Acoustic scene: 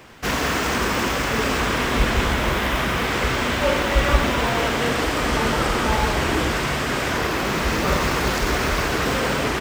park